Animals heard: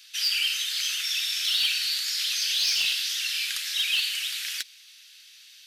Indigo Bunting, Ovenbird, Red-eyed Vireo